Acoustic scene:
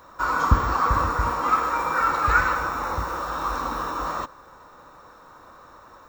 park